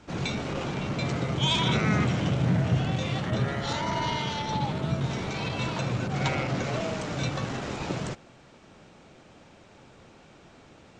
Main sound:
sheep or goat bleat